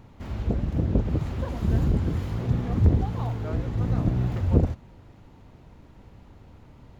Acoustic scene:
street